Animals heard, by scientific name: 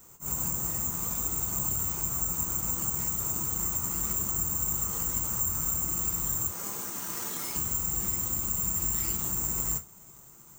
Meimuna opalifera